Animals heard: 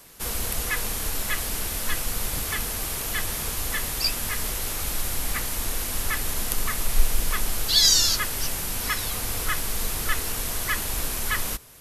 Erckel's Francolin, Hawaii Amakihi